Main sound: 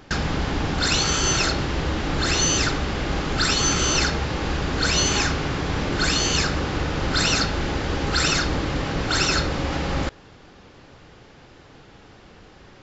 slide rail